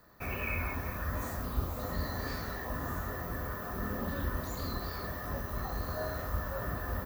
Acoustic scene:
park